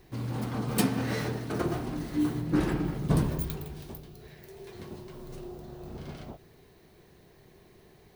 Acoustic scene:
elevator